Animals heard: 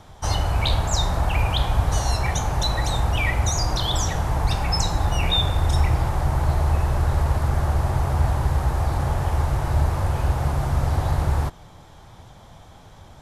Gray Catbird